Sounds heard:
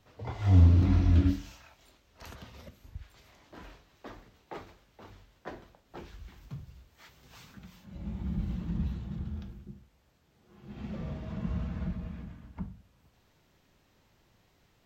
footsteps, wardrobe drawer open close